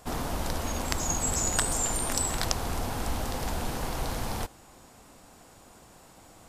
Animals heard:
Blackburnian Warbler